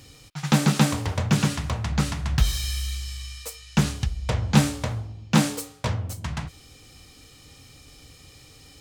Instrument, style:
drum kit, rock